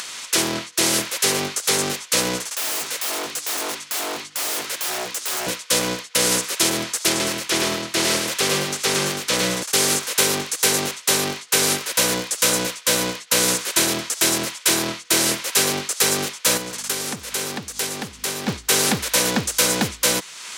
Overworld [FULL]
A full loop with video game sounding synths with modern sounding dance music. Perfect for happier exciting games. THANKS!
8bit, mario, music, sega, videogame